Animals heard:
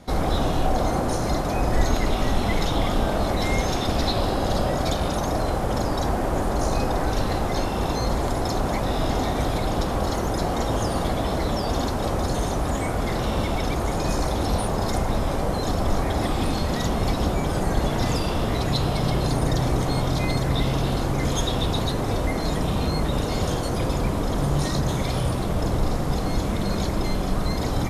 American Robin, unidentified bird